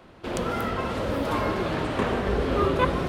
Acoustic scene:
crowded indoor